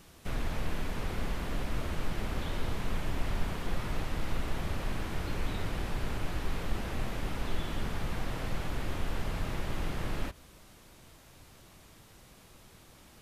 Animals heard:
Blue-headed Vireo